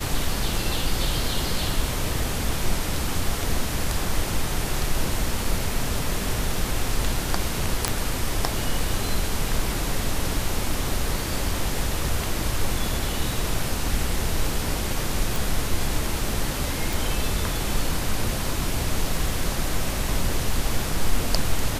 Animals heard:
Hermit Thrush, Ovenbird